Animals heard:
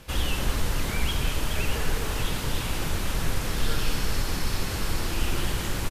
Pine Warbler, Red-eyed Vireo, Scarlet Tanager